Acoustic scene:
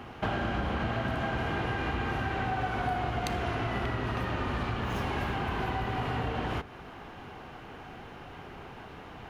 subway station